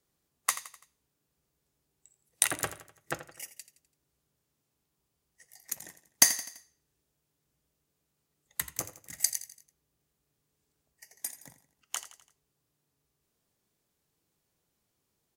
Latch Clicks 2
Opening/closing the metal latch on a small glass jar.
small, clack, glass, container, click, mechanical